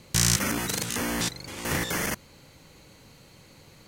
Bend a drumsample of mine!
This is one of my glitch sounds! please tell me what you'll use it for :D
databending, system